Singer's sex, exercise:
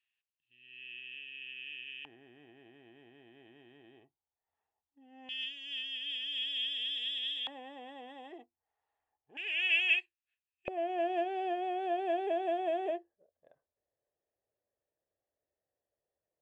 male, long tones